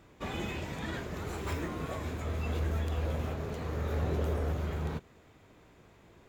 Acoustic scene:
residential area